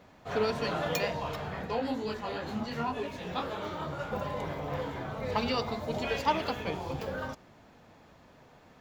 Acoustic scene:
crowded indoor